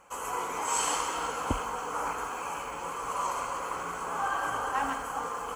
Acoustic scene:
subway station